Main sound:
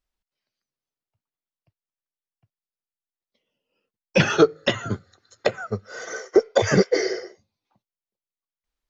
cough